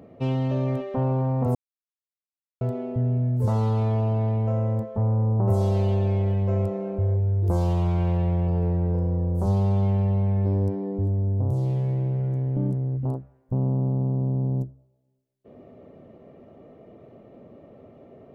FakeRhodes pop (Cmajor-120bpm)
rhodes, piano, loop, keys, keybord, pop, 120bpm, loopable